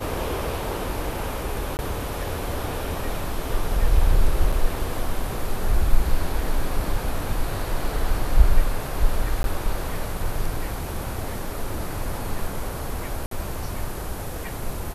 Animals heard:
Erckel's Francolin, Hawaii Amakihi